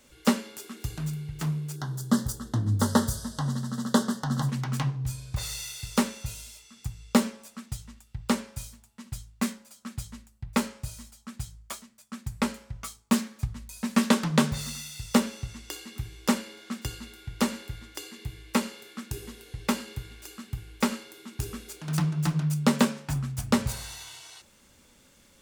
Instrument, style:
drum kit, rock